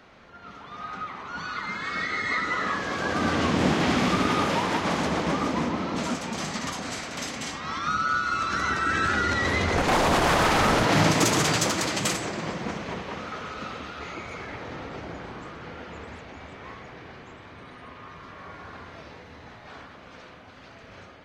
SCB005 Rollercoaster
A small field recording of a roller coaster at Santa Cruz Beach Boardwalk, California USA. Memorial Day Weekend 2010.
ambient, amusement, beach-boardwalk, california, carnival, fair, field-recording, fun, noise, park, people, rides, roller-coaster, santa-cruz, screaming, screams, usa